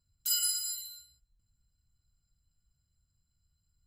Dropped Spanner 3
Ooops, dropped a small spanner on the concrete floor of my garage.
harmonics, metal, spanner